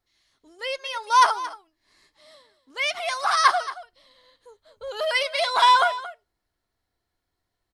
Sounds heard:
yell, shout, human voice